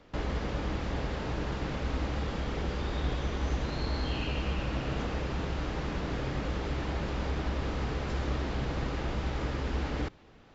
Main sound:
fan